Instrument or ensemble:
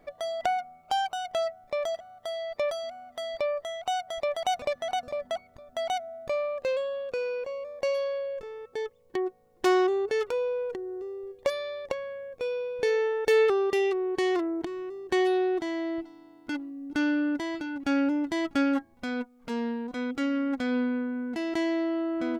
acoustic guitar